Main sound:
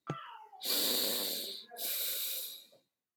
sniff